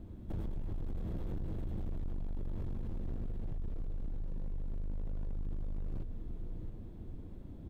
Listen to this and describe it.
unknown machine
machine, motor, unknown